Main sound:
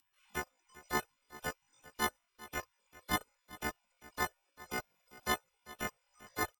valve